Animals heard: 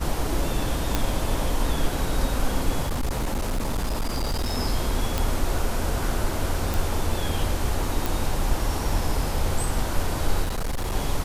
Black-capped Chickadee, Black-throated Green Warbler, Blue Jay